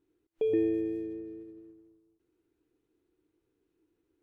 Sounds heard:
telephone, alarm